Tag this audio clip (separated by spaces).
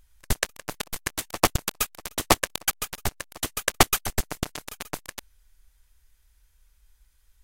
Hourglass percussion 120bpm glitch 120-bpm loop